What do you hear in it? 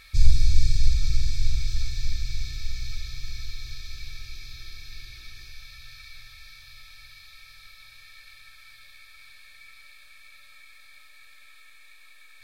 dark toms
percussion, sounddesign, toms